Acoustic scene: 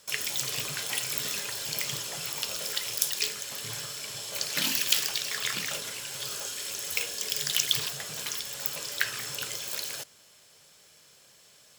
restroom